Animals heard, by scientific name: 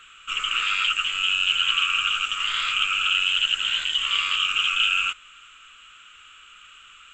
Dendropsophus nahdereri, Scinax perereca, Sphaenorhynchus surdus